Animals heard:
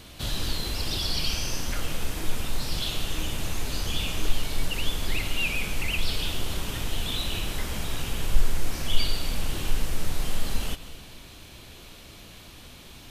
Black-and-white Warbler, Black-throated Blue Warbler, Ovenbird, Red-eyed Vireo, Rose-breasted Grosbeak